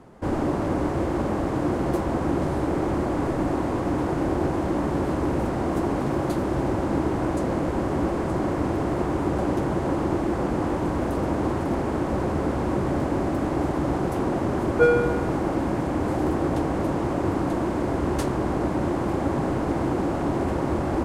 Aircraft (747-400), Interior, Midflight
747-400 passenger jet, interior, midflight.
Recorded on Tascam DR-40.